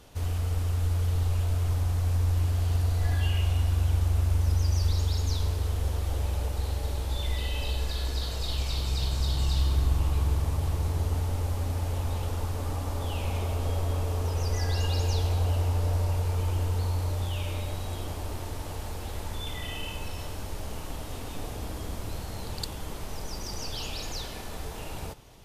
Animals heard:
Chestnut-sided Warbler, Eastern Wood pewee, Ovenbird, Veery, Wood Thrush